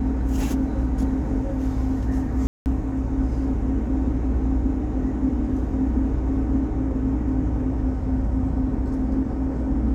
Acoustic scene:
bus